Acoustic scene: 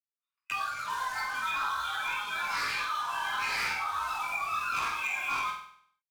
street